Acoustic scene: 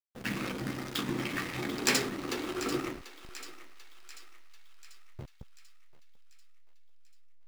restroom